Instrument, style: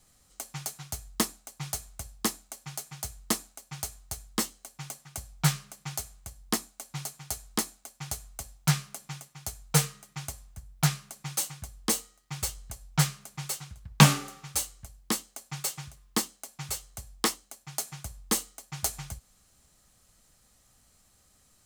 drum kit, funk